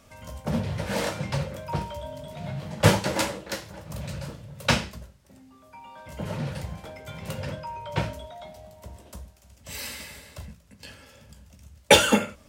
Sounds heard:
keyboard typing, phone ringing, wardrobe drawer open close